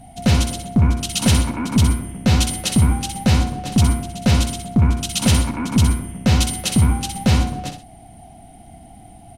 120bpm Loop P106
Processed acid-loop 120 bpm with drums and human voice